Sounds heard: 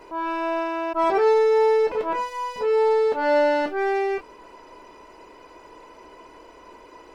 accordion, musical instrument, music